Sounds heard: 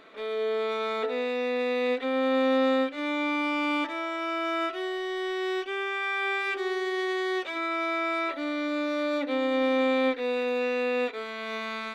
bowed string instrument, musical instrument, music